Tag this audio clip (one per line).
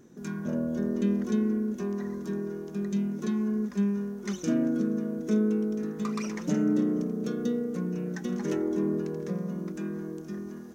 Indie-folk
loop
percussion
rock